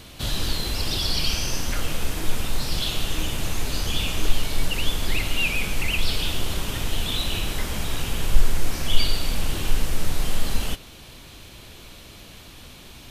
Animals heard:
Black-and-white Warbler, Black-throated Blue Warbler, Ovenbird, Red-eyed Vireo, Rose-breasted Grosbeak